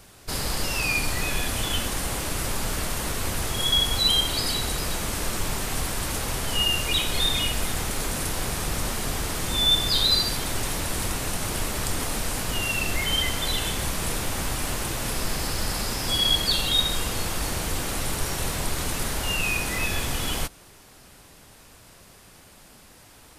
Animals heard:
Hermit Thrush, Orange-crowned Warbler